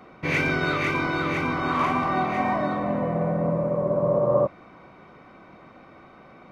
Passing Clouds (wind)
This is a synthetic sample replayed in several octaves, run through at least 10 filters and sends and replayed several times to get a complete effect.